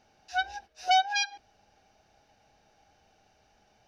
Honk! (Vintage Bicycle Horn)
A vintage bicycle horn. Recorded with mobile phone.